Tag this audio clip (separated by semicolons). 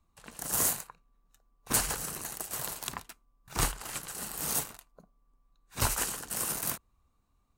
food; grab; skittles